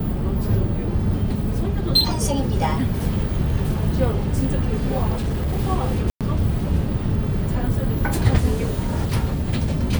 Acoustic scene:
bus